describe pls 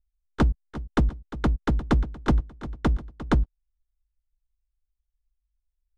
Experimental Kick Loops (21)
A collection of low end bass kick loops perfect for techno,experimental and rhythmic electronic music. Loop audio files.